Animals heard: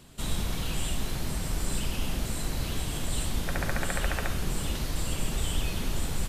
Downy Woodpecker, Red-eyed Vireo, Unknown